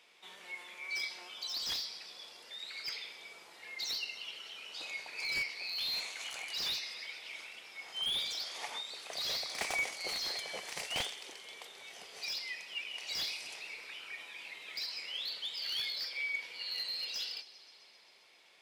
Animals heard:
Apapane, Hawaii Akepa, Hawaii Creeper, Iiwi, Omao, Red-billed Leiothrix